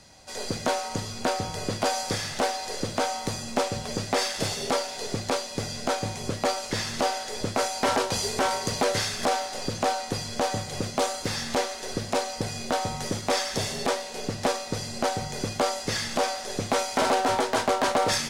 This was a part of one of my bands songs that i turned into a loop. so it's all live.
I'm the drummer naturally lol